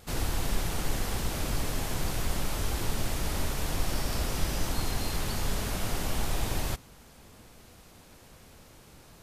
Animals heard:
Black-throated Green Warbler